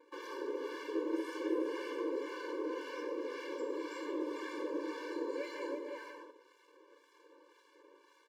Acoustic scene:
crowded indoor